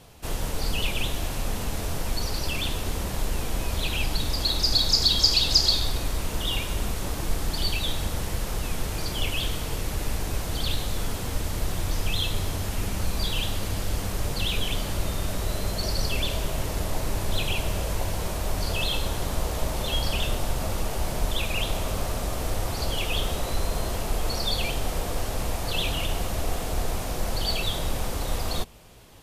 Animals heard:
Eastern Wood pewee, Ovenbird, Red-eyed Vireo